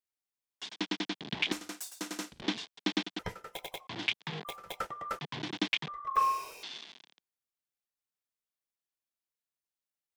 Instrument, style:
drum kit, hiphop